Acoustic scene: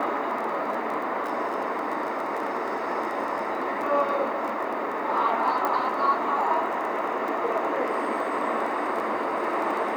street